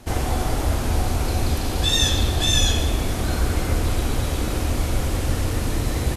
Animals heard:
Blue Jay